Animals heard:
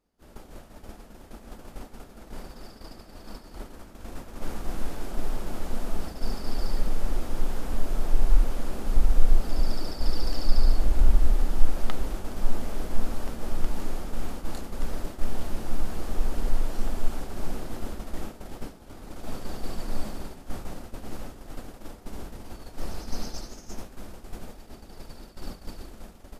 Black-throated Blue Warbler, Dark-eyed Junco